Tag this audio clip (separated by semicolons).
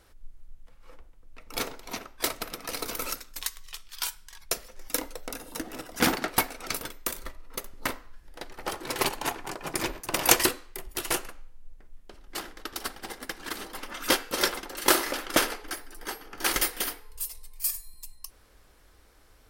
metallic; silverware